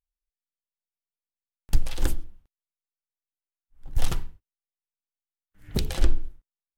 Recorded a window lever to use as a train emergency brake in my audio play.